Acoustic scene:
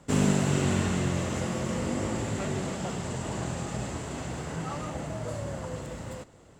street